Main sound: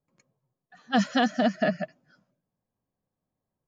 laughter